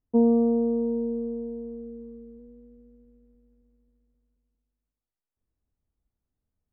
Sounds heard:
bass guitar, guitar, plucked string instrument, musical instrument, music